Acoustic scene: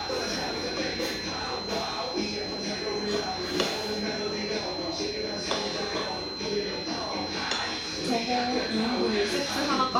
restaurant